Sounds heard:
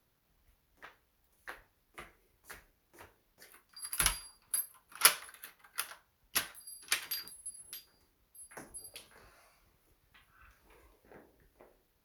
door open close, footsteps, keychain